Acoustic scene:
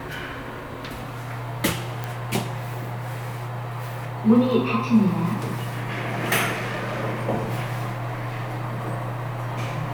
elevator